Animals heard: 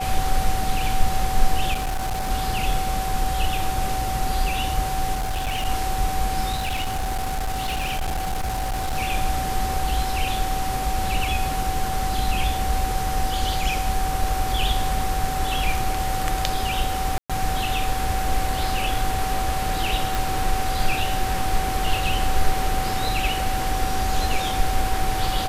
American Redstart, Red-eyed Vireo